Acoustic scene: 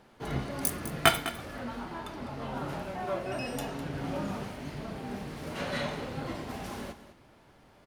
restaurant